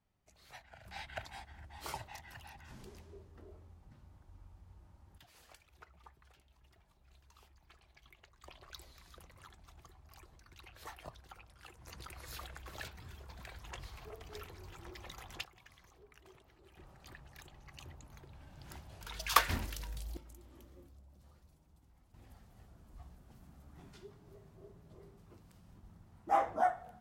Dogs Drinking Water
My pug and terrier drinking water after a long walk. Recorded with iPhone 8.
dog, drink, drinking, gulp, water